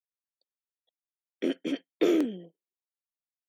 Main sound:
throat clearing